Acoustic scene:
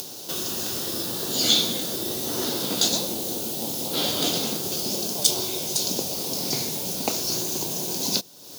residential area